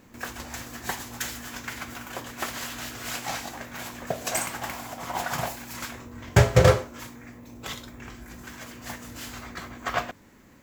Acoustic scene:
kitchen